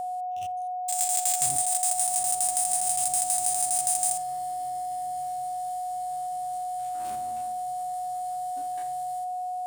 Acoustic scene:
kitchen